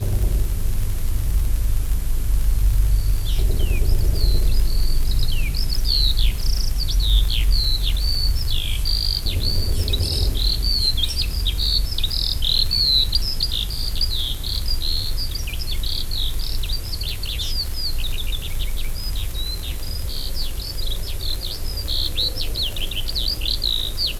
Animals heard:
Eurasian Skylark